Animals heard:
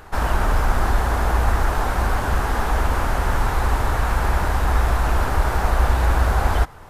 Red-eyed Vireo